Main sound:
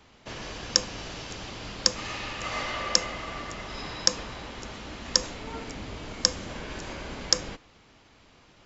valve